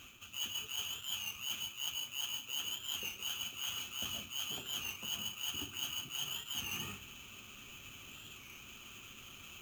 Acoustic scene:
park